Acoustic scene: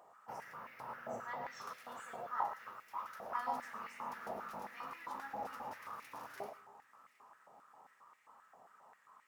bus